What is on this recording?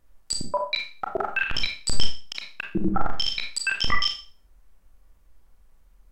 Really glitched out clicks and pops from a Nord Modular and other effects.
beep, click, digital, electribe, glitch, modular, noise, nord, pop, sound-design, synth